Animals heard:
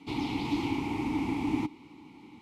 Northern Waterthrush